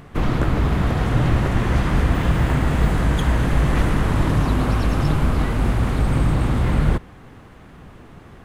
Traffic and people talking in Spanish and walking.
20120324